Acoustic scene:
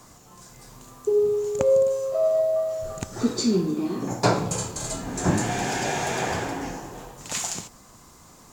elevator